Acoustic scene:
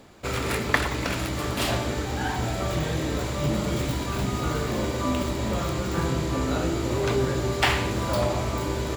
cafe